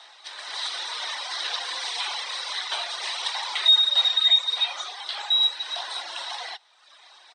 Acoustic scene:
subway station